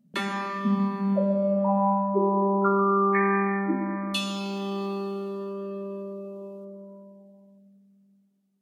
piano sequence
piano processed samples remix
transformation, piano, pluck